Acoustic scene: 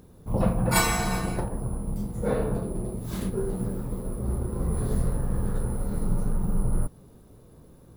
elevator